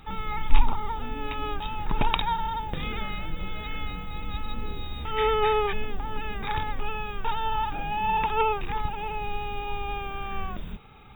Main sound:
mosquito